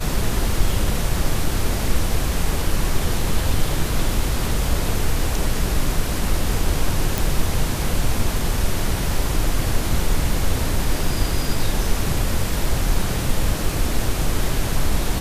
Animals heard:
Black-throated Green Warbler